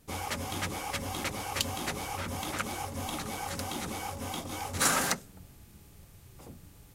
Printing one page.